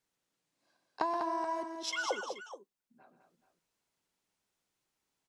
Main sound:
sneeze